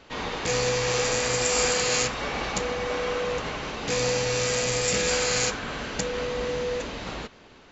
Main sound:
slide rail